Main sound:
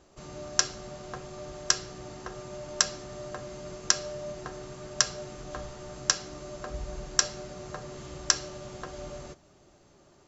valve